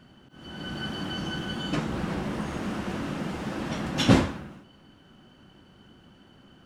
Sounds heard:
slam, door, domestic sounds and home sounds